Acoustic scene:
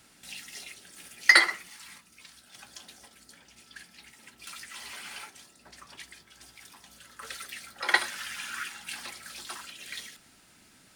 kitchen